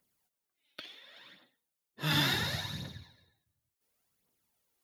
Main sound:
sigh